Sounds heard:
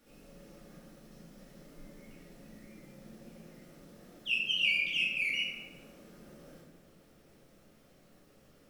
bird vocalization and bird call and bird song, bird, wild animals, animal